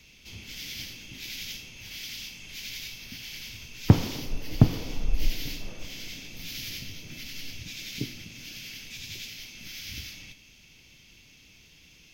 Distant fireworks in the South
Recording on July 4th of distant fireworks in Georgia. The sounds of summer (Katydids, Cicadas) mix with the sound of explosions.
america, cicadas, explosions, fireworks, georgia, july, katydids, south, zoom